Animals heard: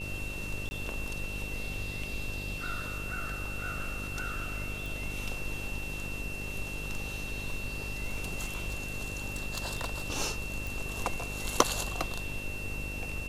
American Crow, Ovenbird, Tufted Titmouse